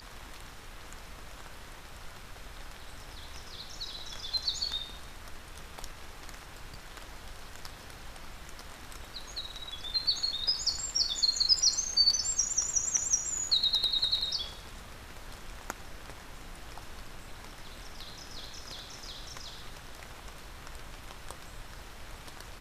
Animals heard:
Ovenbird, Winter Wren